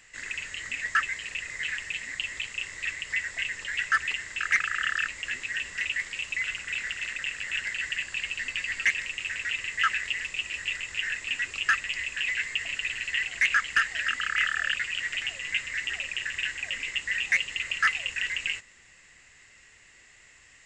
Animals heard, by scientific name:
Boana bischoffi, Elachistocleis bicolor, Leptodactylus latrans, Physalaemus cuvieri, Sphaenorhynchus surdus